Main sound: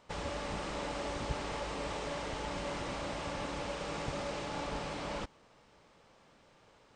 fan